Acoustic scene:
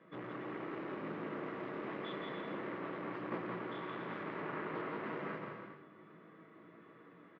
bus